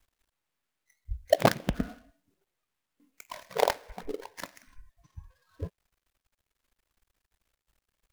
Swallow Zoom H4
Some swallow sounds
engolir, swallow, zoom-h4